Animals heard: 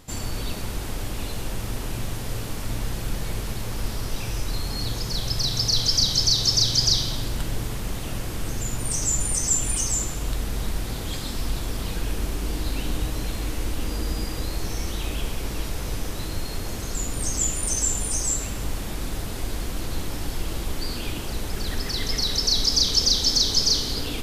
American Robin, Black-throated Green Warbler, Blackburnian Warbler, Eastern Wood pewee, Ovenbird, Red-eyed Vireo